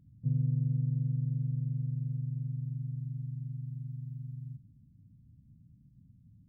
Bminsus4 2strs
E (6th) string 7th fret, and A (5th) string 5th fret. If any of these samples have any errors or faults, please tell me.